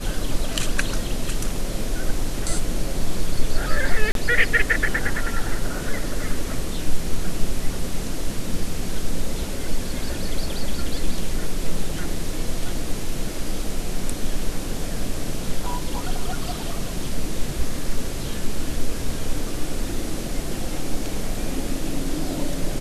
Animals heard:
Erckel's Francolin, Hawaii Amakihi, Wild Turkey